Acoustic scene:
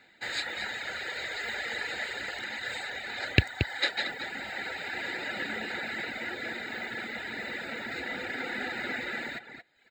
bus